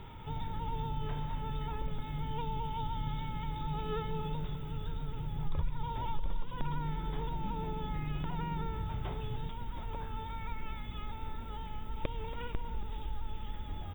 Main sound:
mosquito